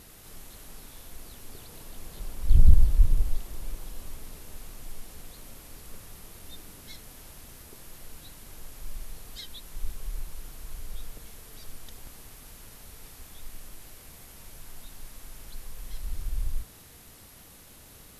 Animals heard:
Eurasian Skylark, Hawaii Amakihi